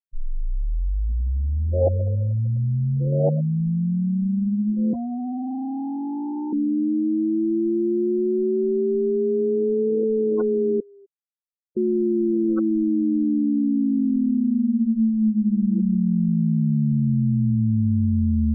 This sound is made with Csound. I used 5 instruments on it:
- White noise that change from L channel to R channel
- 2 sinewaves that make a glissando
- Another sinewave that does a crescendo
Crescendo, csound, Dsikin, Glissando, Panoramizacion, Whitenoise